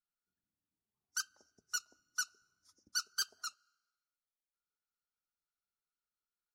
Mouse squeak
Used a dog toy and amplified its squeak with GarageBand to make it sound like a sort of mouse.